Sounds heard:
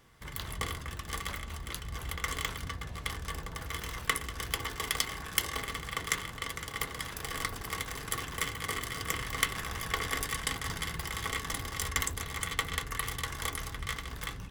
rain, water